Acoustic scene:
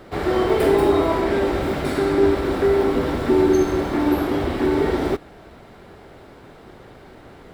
subway station